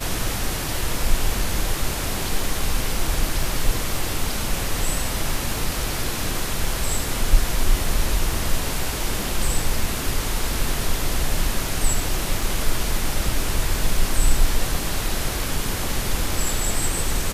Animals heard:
Golden-crowned Kinglet